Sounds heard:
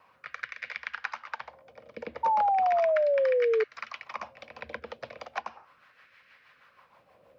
keyboard typing